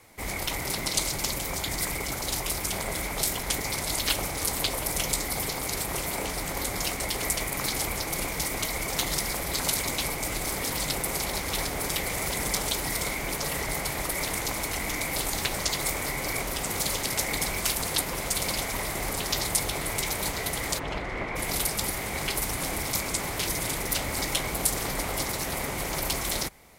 rainfrog loop 1
Frogs sing in the pond as spring rain falls. This is the loopable version (the others will not loop well due to changes in wind volume). I didn't do anything special to loop this track but it seems to loop well on gapless repeat. Recorded with stereo omnidirectional mics placed on the windowsill.
nature, frogs, loop, rain, spring, field-recording, night